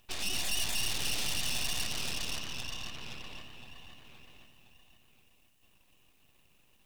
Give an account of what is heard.
Filtered Ah
Short filtered vocal by female with some panned delay
lofi, fx, female